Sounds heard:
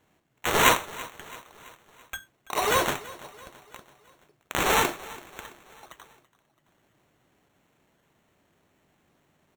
zipper (clothing), domestic sounds and home sounds